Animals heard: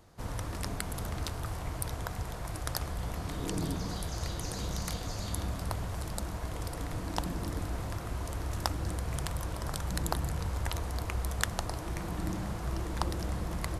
Ovenbird